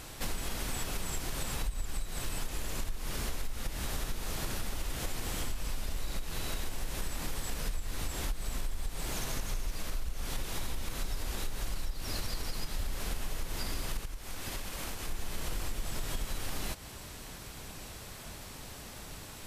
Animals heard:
Dusky Flycatcher, Golden-crowned Kinglet, Mountain Chickadee, Red-breasted Nuthatch